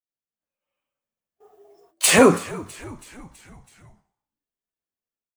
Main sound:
sneeze